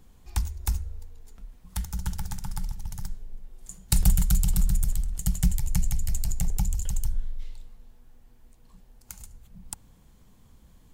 Typing On Keyboard
Typing on an Apple keyboard.
apple, buttons, clicking, computer, keyboard, keys, mouse, typing